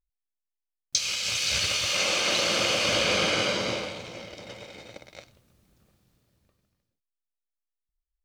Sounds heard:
hiss